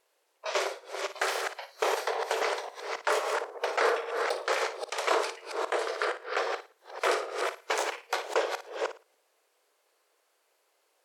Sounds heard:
walk and footsteps